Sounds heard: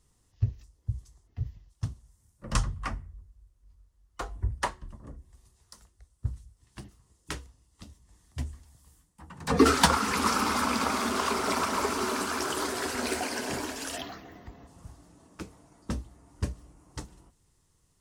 door open close, footsteps, toilet flushing